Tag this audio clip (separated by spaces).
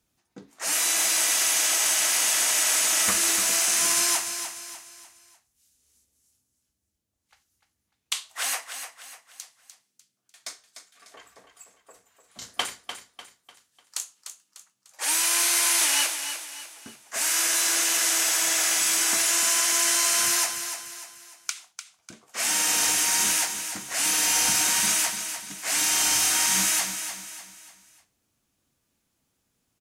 battery-drill block-plane building carpentry construction crosscut cutting drill drilling field-recording foley hand-tools joinery plane ripping saw sawing sfx sound sound-effects tape-measure tenon-saw tools wood-plane woodwork workshop